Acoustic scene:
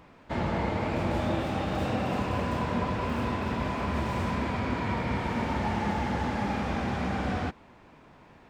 subway station